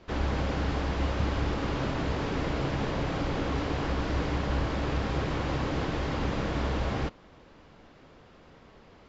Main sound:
fan